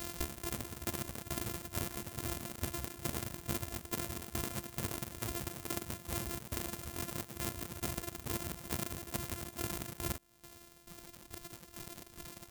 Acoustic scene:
subway